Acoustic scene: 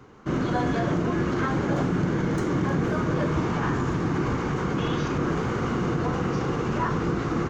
subway